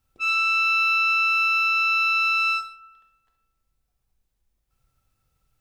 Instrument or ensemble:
accordion